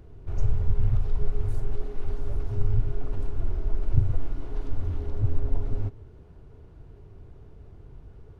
Walking Water
footstep, puddle, walk, water